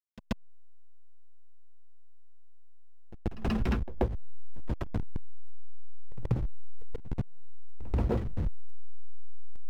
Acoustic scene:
kitchen